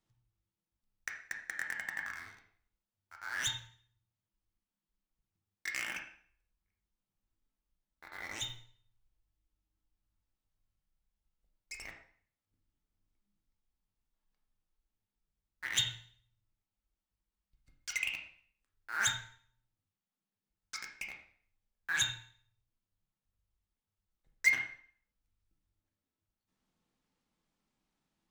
AKG C214 condenser mic, mackie ONYX preamp, AD Cirrus Logic converter. Corking and uncorking of scotch whiskey. Macallan, Lagavulin, Singleton, Scapa, Johnnie Double Black. 20-30cm from mic